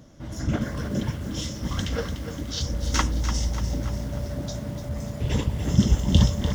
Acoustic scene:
bus